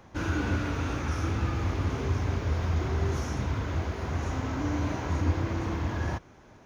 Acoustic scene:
street